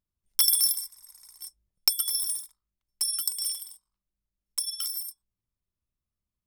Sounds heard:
coin (dropping), dishes and pots and pans, domestic sounds and home sounds